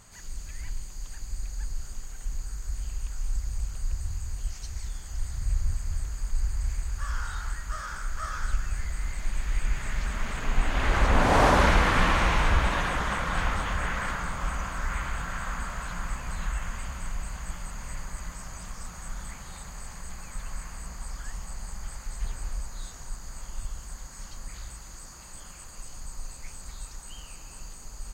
Ben Shewmaker - Old Military Road Morning
Morning on Old Military Road